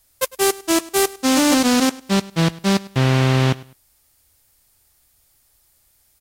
short bach melody
This is a small extract of a bach piece, cant remember what its called. It was created on a novation supernova II which is a analogue sound modelling digital synth. The patch is very simple, a distorted saw wave with a slightly delayed attack mixed with white noise.
mono, synth, Bach, sawtooth, short, wendy-carlos, supernova-II, monophonic, noise